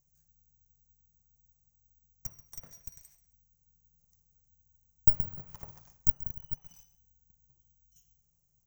Astioita rikki / Cups, plates, small porcelain objects fall and break on the floor, splinters tinkle
Pieniä posliiniastioita, kuppeja, lautasia, putoaa ja rikkoutuu lattialle, sirpaleiden helinää.
Äänitetty / Rec: Analoginen nauha / Analog tape
Paikka/Place: Yle / Finland / Tehostearkisto, studio / Soundfx archive studio
Aika/Date: 1973
Astiat, China, Cup, Fall, Field-Recording, Finland, Finnish-Broadcasting-Company, Posliini, Pudota, Rikkoutua, Soundfx, Yleisradio